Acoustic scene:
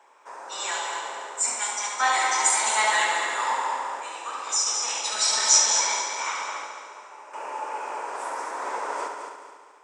subway station